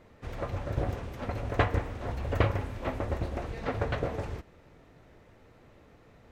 escalator-close
Close-up recording of an escalator.
city, close-up, loop, machine, noise